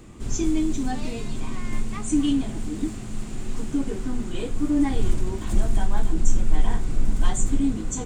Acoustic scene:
bus